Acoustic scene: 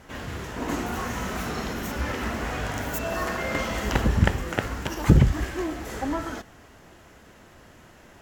crowded indoor